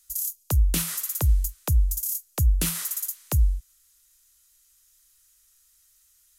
Trap loop 1
I made this traploop for my remix of Truckers Hitch by Ylvis, and i loved it so much i wanted to share it with you :) I used the included samples from FL Studio 11 where i also put togheter the loop and mixing preference.
128bpm, loop, music, rnb, Trap, trap-loop